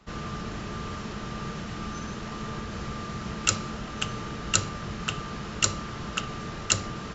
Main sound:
valve